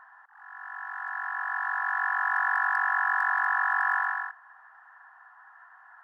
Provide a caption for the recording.
Security Scanning 01
Security Scanning
Can for example be a robot patrolling or lasers that you have to avoid in order to not get detected and/or killed!